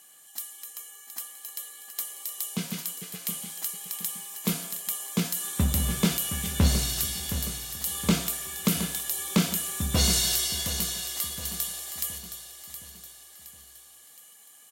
KC MUS152 jazz beat
swing jazz beat
drums, MUS152, swing